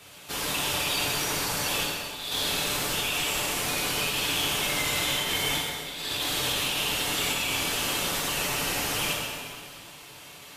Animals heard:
Blue-headed Vireo, Hermit Thrush, Red-eyed Vireo